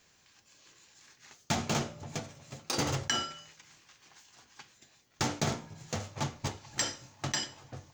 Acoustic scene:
kitchen